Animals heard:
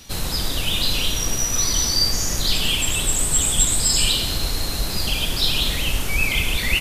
Black-and-white Warbler, Black-throated Green Warbler, Dark-eyed Junco, Red-eyed Vireo, Rose-breasted Grosbeak